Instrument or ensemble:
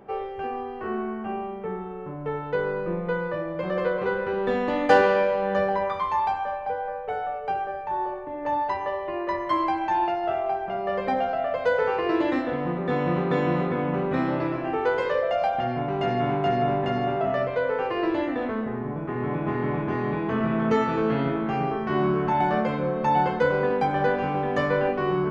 solo piano